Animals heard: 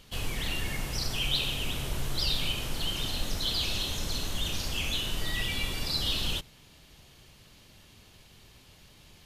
Hermit Thrush, Ovenbird, Red-eyed Vireo, Wood Thrush